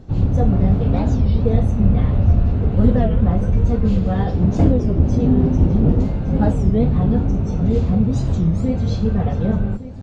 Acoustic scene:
bus